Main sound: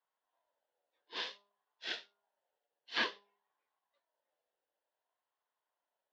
sniff